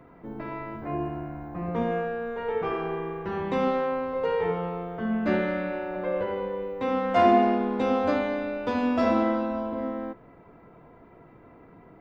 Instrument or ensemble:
solo piano